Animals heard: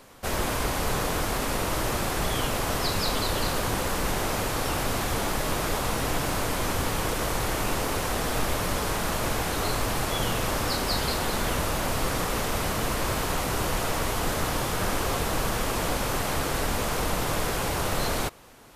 Fox Sparrow